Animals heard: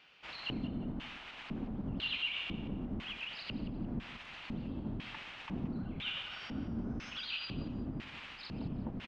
Black-throated Green Warbler, Red-eyed Vireo